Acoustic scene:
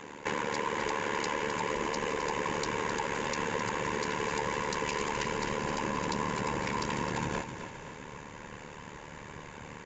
car